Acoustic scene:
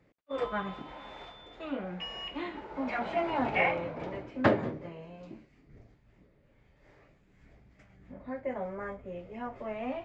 elevator